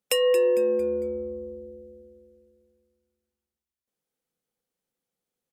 Glass Bowl 3
Large-sized Pyrex bowl struck once with a fingernail. Recorded with a 5th-gen iPod touch. Edited with Audacity.
bell, bowl, chime, ding, glass, ping, pyrex, ring, ringing, strike